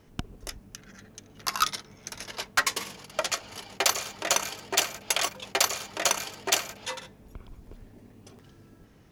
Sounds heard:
coin (dropping), domestic sounds and home sounds